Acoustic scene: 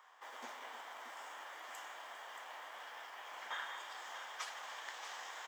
residential area